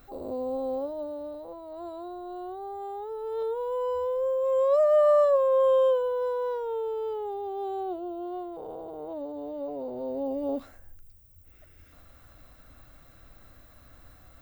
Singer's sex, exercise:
female, scales